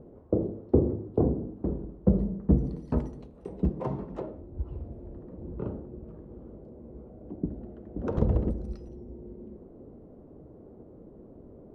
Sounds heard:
door open close, footsteps, keychain